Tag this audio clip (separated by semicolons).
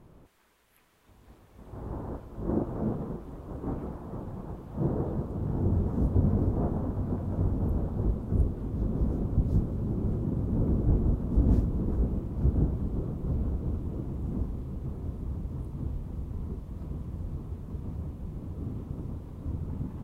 west-coast; north-america; ambient; storm